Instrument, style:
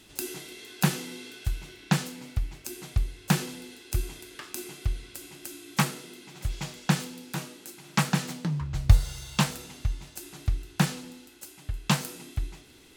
drum kit, jazz